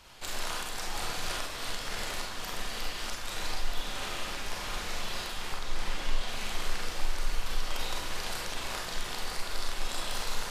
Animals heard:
Common Raven, Red-eyed Vireo